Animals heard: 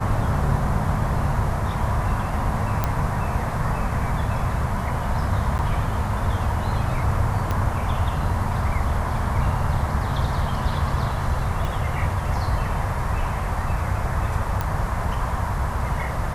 Gray Catbird, Northern Cardinal, Ovenbird